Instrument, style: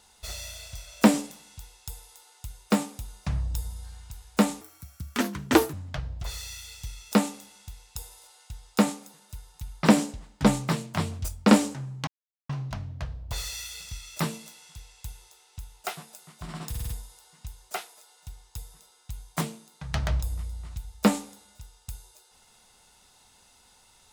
drum kit, blues